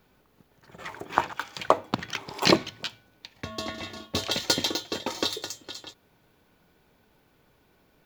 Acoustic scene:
kitchen